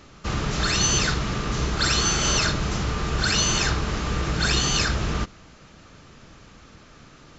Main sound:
slide rail